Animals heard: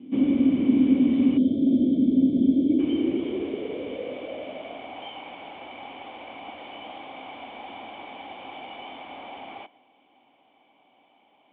American Goldfinch